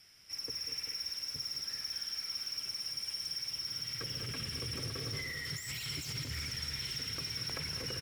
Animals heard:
African Bare-eyed Thrush